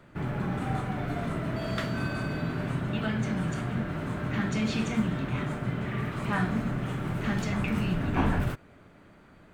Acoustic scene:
bus